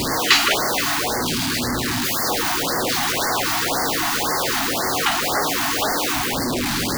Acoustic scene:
kitchen